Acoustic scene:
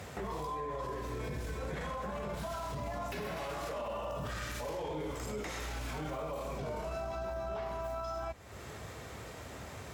restaurant